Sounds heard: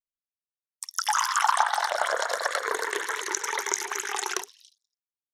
fill (with liquid), liquid